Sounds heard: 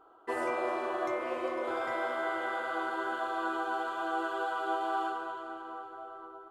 singing, musical instrument, human voice, music